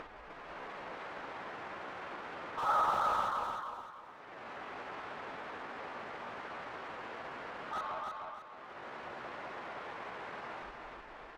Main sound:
sigh